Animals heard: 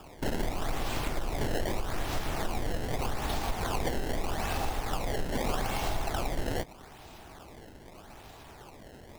Ovenbird, Red-eyed Vireo, Wood Thrush